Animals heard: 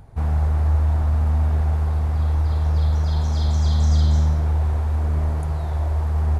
Ovenbird